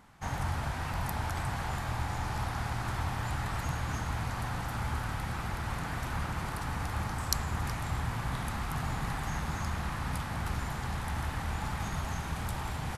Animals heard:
unidentified bird